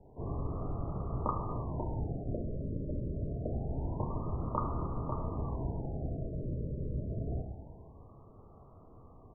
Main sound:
valve